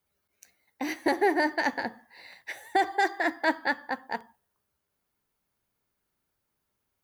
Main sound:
laughter